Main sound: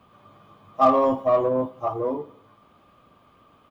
sniff